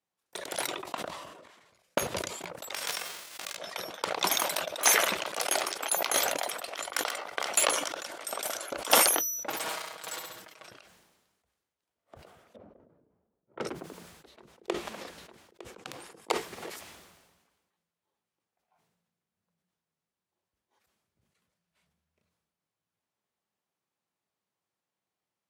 searching a toolbox. Plastic box with metallic and plastic tools. Mic: Neumann KM 185 Supercardioid, Zoom F8 recorder